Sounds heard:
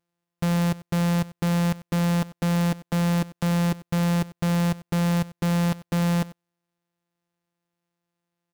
alarm